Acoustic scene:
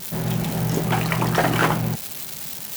restroom